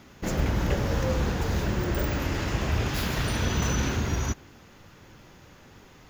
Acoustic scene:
residential area